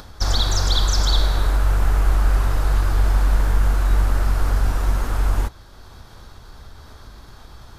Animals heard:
Ovenbird